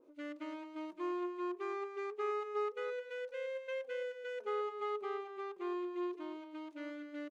Sax Alto - C minor
Part of the Good-sounds dataset of monophonic instrumental sounds.
instrument::sax_alto
note::C
good-sounds-id::6656
mode::natural minor
scale, good-sounds, neumann-U87, sax, alto, Cminor